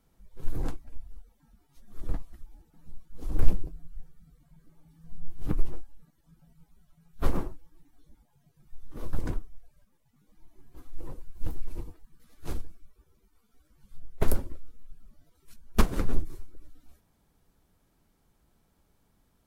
cloth flaps 1
wind, swish, fabric, cloth, flap, whip